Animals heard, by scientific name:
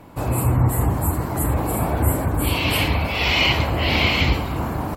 Yoyetta celis